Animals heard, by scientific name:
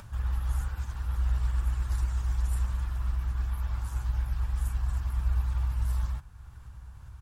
Chorthippus brunneus